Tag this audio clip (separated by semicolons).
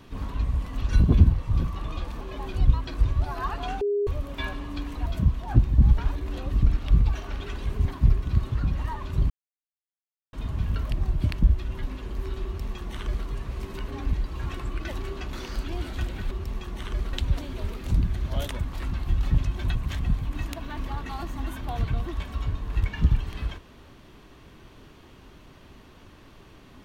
breeze; voices; ambient; soundscape; field-recording; ambience; wind; yacht